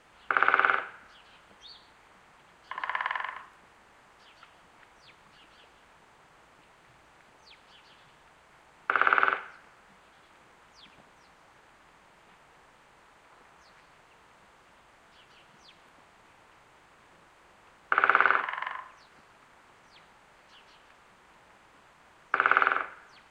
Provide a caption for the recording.
A stereo field-recording of two Woodpeckers drumming separate trees in a Scots Pine (Pinus sylvestris) stand. Recorded during a powdery snow shower. Rode NT-4 > FEL battery pre-amp > Zoom H2 line in.